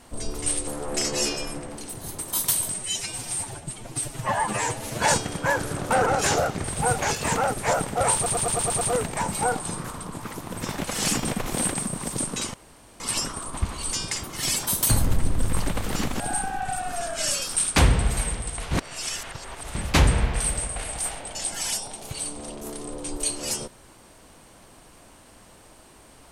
Battle preparations
This is a mix of sounds that I made for a pre-battle preparation of knights. It was used in a theater show for a scene of knights preparing for the battle in a war camp on the eve before a battle.